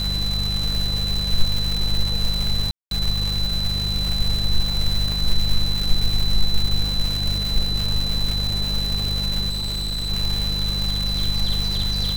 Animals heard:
Ovenbird